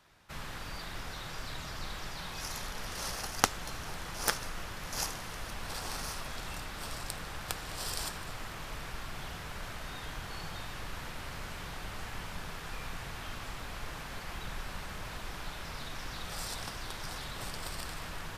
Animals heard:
Hermit Thrush, Ovenbird